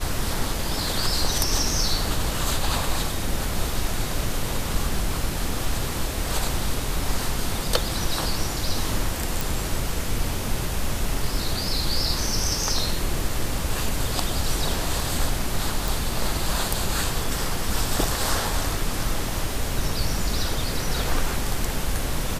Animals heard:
Golden-crowned Kinglet, Magnolia Warbler, Northern Parula